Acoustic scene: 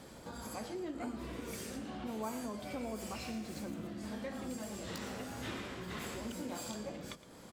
restaurant